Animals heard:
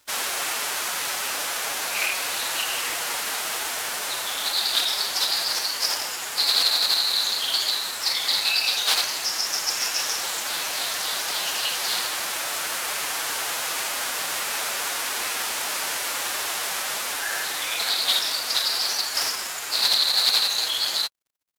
Hermit Thrush, Ovenbird, Winter Wren